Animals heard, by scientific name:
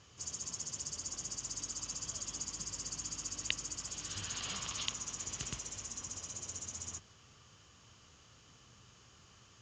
Tettigonia viridissima